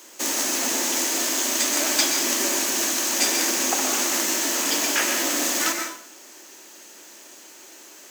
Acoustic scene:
restaurant